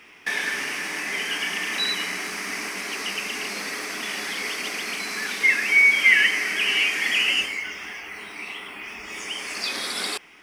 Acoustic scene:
park